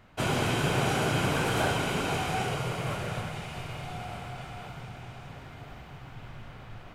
City Train Passing by
S-Bahn passing by. Recorded with ZoomH5, in Berlin Südkreuz
by, City, Passing, rail, S-Bahn, Schienen, tracks, train